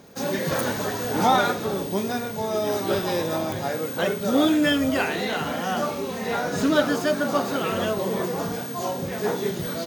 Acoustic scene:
crowded indoor